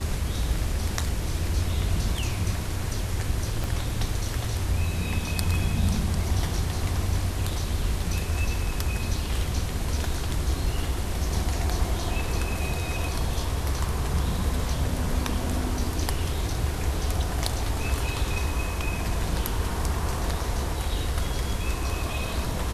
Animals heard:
Black-capped Chickadee, Tufted Titmouse, unidentified bird